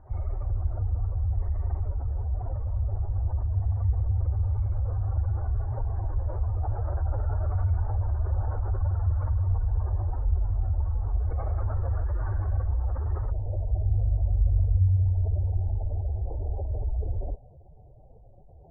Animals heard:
Gray Catbird